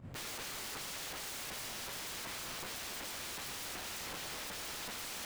MM Project - 11 Zodi Fortune Telling Machine
Musée Mécanique recording project - 11 Zodi Fortune Telling Machine
1. set dial according to your birth sign
2. place hand on cabinet to establish mystic contact
3. insert coin into slot, watch Zodi type your personal horoscope
4. horoscope delivered at bottom right side of cabinet
coin-operated, Fishermans, spirit, telling, carnival, arcade, Musee-Mecanique, horoscope, mystic, old, psychic, mystical, field-recording, teller, royal, astrology, mechanical, machine, amusement, museum, vintage, typewriter, divination, predict, Zodi, type, future, Wharf, San-Francisco, fortune